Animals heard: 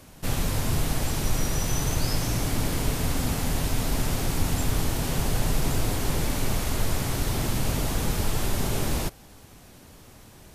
Black-throated Green Warbler